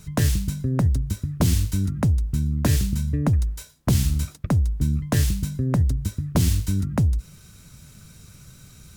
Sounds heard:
bass guitar, guitar, plucked string instrument, musical instrument, music